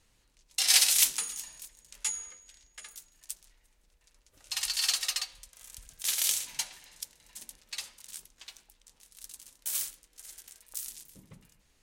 metal shop hoist chains thick rattle hit metal
chains, hoist, metal, rattle, shop, thick